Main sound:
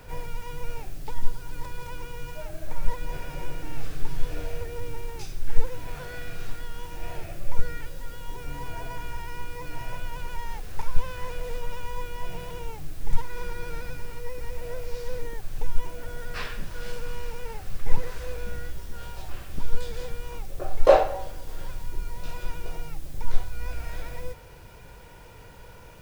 mosquito